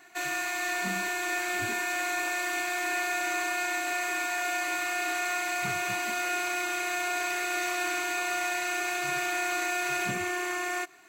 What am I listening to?
Dumpster Pressing 3
(CAUTION: Adjust volume before playing this sound!)
A short segment of the "Dumpster_Press_2" sound rendered as a separate clip for editing purposes.